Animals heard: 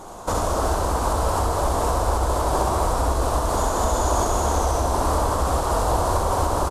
Downy Woodpecker